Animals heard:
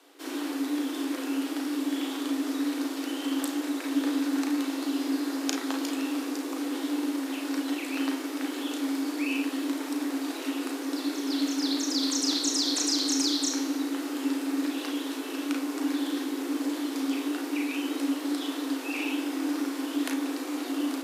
Ovenbird, Scarlet Tanager